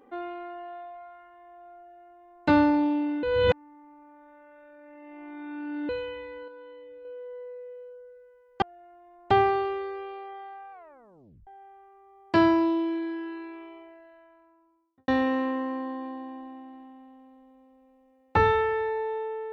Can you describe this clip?
F Major Lydian
f, lydian, major